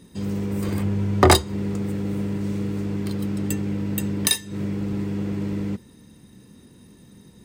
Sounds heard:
cutlery dishes, microwave